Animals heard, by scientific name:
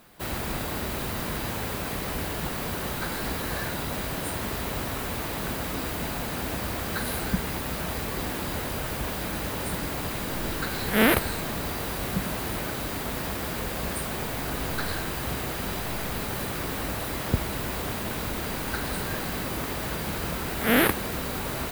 Poecilimon lodosi